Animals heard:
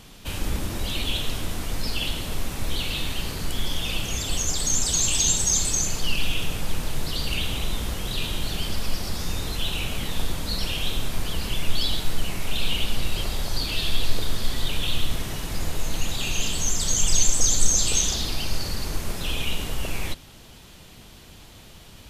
Black-and-white Warbler, Black-throated Blue Warbler, Ovenbird, Pine Warbler, Red-eyed Vireo